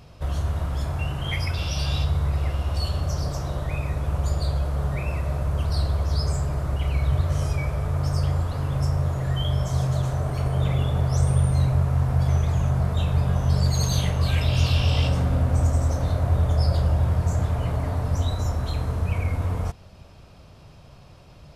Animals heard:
Gray Catbird, Red-winged Blackbird